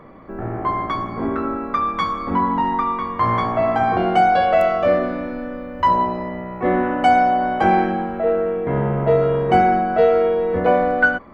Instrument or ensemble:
solo piano